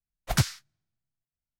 Punch sound made with a combination of different recordings.
Punch, Slap, Anime, Fight